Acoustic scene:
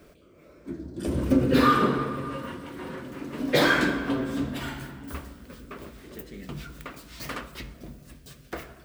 elevator